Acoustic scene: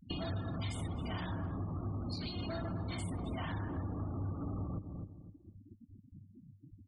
subway